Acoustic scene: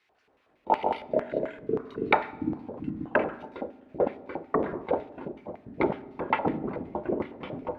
kitchen